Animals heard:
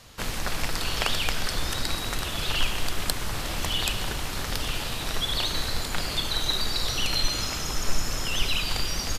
Eastern Wood pewee, Red-eyed Vireo, Winter Wren